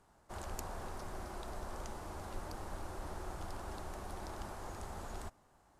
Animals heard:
Blackburnian Warbler